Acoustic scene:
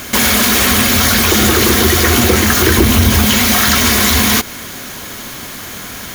kitchen